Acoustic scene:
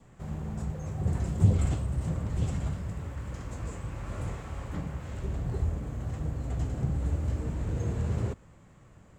bus